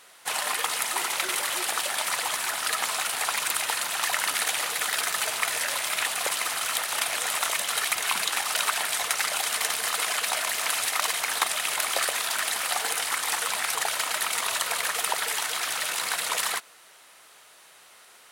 Alanis - Brook near the Chapel - Arroyo camino de la ermita (I)
Date: February 23rd, 2013
There's a brook in the road to a Chapel called 'Ermita de las Angustias' in Alanis (Sevilla, Spain). I recorded some takes in different parts of its stream.
Gear: Zoom H4N, windscreen
Fecha: 23 de febrero de 2013
Hay un arroyo en el camino a la ermita llamada "Ermita de las Angustias" en Alanís (Sevilla, España). Hice algunas tomas en diferentes partes de su recorrido.
Equipo: Zoom H4N, antiviento
Espana, brook, Sevilla, agua, water, river, field-recording, Alanis, liquido, rio, liquid, grabacion-de-campo, Spain, arroyo